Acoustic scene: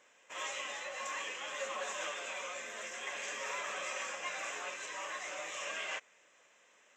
crowded indoor